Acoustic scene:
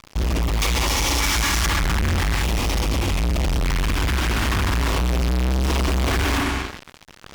street